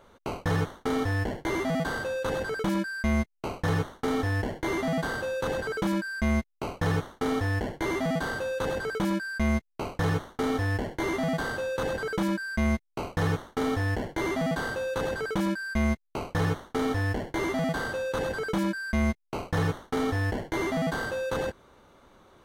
FREE HOTDOGS
8-bit, Video-Game, 8bit, chiptune